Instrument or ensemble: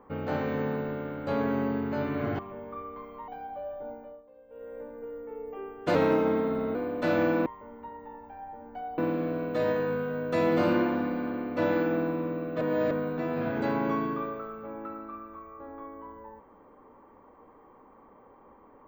solo piano